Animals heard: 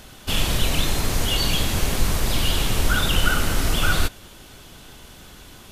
American Crow, Eastern Wood pewee, Red-eyed Vireo